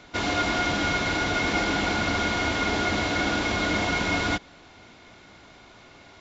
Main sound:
fan